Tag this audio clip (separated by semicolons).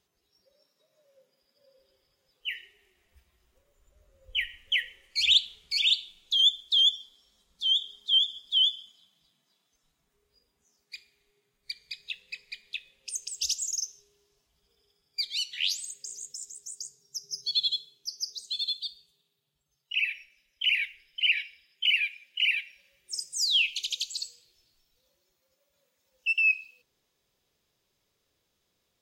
bird; field-recording; bird-song; song-thrush